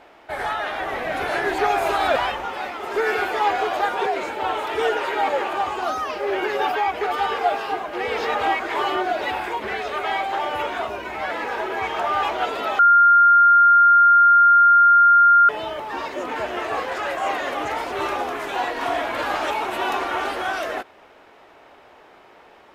Recorded with a brandless voice recorder & edited the best parts together.
protest, shouting, riot, corona, fieldrecording, UK, covid1984, political, lockdown, demonstration